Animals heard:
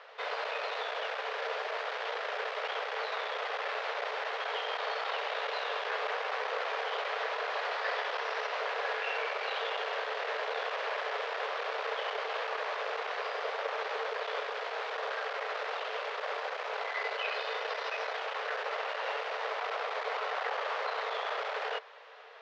Blue-headed Vireo, Hermit Thrush, Northern Parula, Red-winged Blackbird